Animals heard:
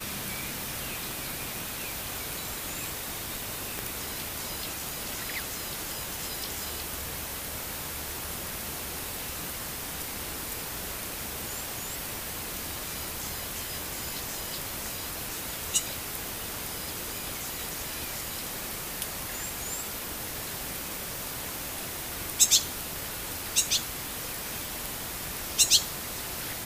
Yellow-spotted Bush Sparrow